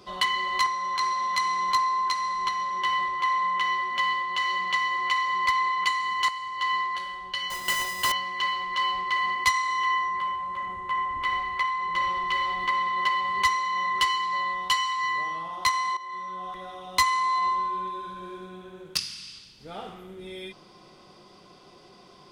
Chion-in Temple, Kyoto
Religious services at the ancient Chion-in temple of Jodo-shu (Pure Land Sect) Buddhism, Kyoto, Japan